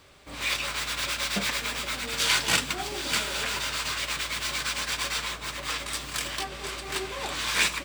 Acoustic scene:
kitchen